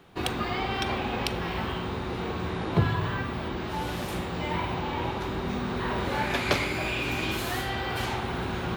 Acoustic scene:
restaurant